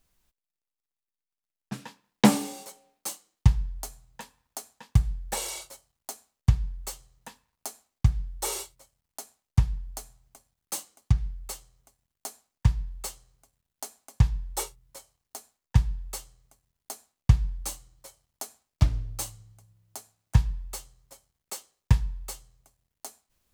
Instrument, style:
drum kit, reggae